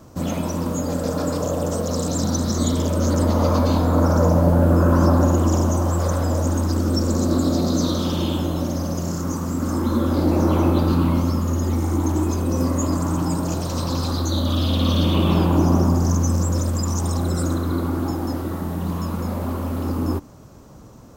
20160610 fading.plane.forest
Light aircraft fading out, forest ambiance in background. Sennheiser MKH 60 + MKH 30 into Shure FP24 preamp, Tascam DR-60D MkII recorder. Decoded to mid-side stereo with free Voxengo VST plugin
engine, birds, field-recording, aircraft, ambiance, motor, airplane, forest